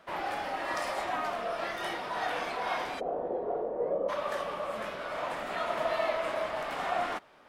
Field-recording of a Dutch soccermatch.
Recorded in the Cambuur Stadium in Leeuwarden Netherlands.